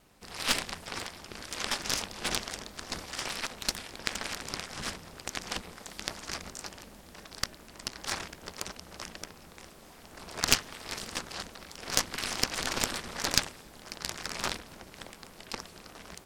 CAMPSITE WINDBREAK
5 pole polythene windbreak shifting in the wind on Shortlake campsite, Dorset.
campsite, rustling, wind, windbreak